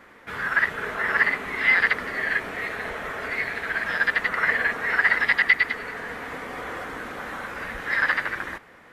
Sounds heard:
frog, wild animals, animal